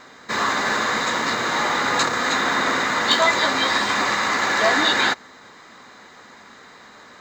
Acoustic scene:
bus